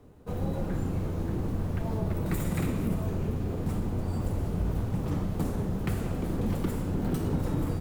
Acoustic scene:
subway station